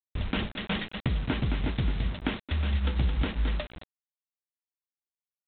big beat, dance, funk, breaks